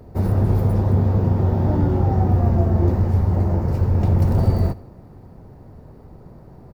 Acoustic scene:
bus